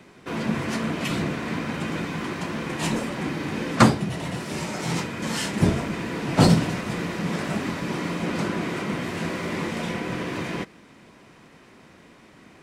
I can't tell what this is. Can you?
sydney train
The sound of a train travelling to penrith I think, I recorded it on an IPod Touch so the quality is pretty cheap but it does the job.
australia, background, creaking, metal, noise, penrith, sound, sydney, train